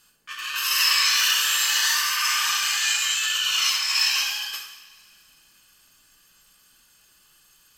Fork scraping metal 6
Fork scraping metal sound, like nails scraping sound
fork, metal, nail, pain, plate, scrap, scrape, scraping, steel